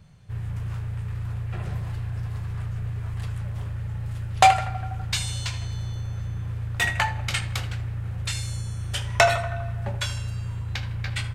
Night station. The typical knock on the oil cap - crawlers check the oil in wheelsets. Conductor creak and slam doors.
Recorded 30-03-2013.
XY-stereo.
Tascam DR-40, deadcat